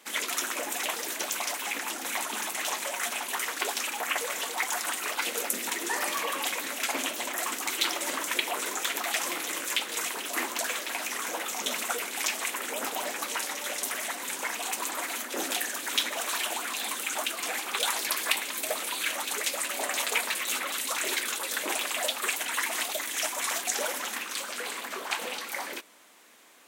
fuente.patio
sound of water falling in a silent courtyard. OKM Soundman > iRiver iHP120 /sonido de fuente en un patio silencioso